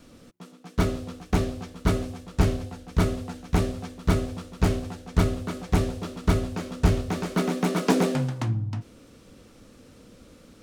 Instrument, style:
drum kit, rock